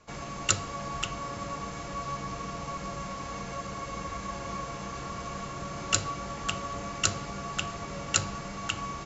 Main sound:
valve